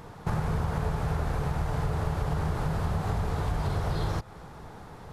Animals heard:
Ovenbird